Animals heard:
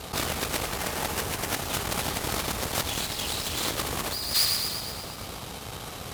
Chestnut-sided Warbler, Eastern Wood pewee, Mourning Warbler